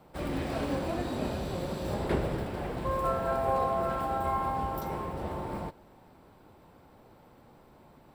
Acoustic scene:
subway station